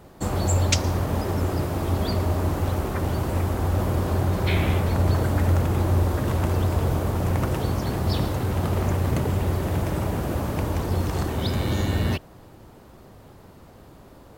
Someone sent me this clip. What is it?
Maalaistalon piha, lehmät, linnut / Farmhouse yard in august, cows, birds
Kesä, maalaistalon piha elokuussa, lehmät ammuvat kauempana, pikkulintuja. Etäistä vaimeaa likennettä.
Paikka/Place: Suomi / Finland / Vihti / Haapakylä
Aika/Date: 17.08.1987
Tehosteet, Maatalous, Agriculture, Field-Recording, Suomi, Soundfx, Cattle, Karja, Summer, Countryside, Yleisradio, Finnish-Broadcasting-Company, Maaseutu, Country, Finland, Yle, Domestic-Animals